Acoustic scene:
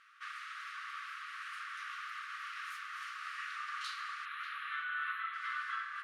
subway station